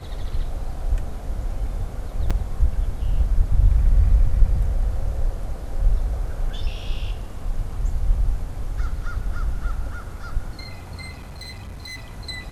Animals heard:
American Crow, Blue Jay, Hairy Woodpecker, Red-winged Blackbird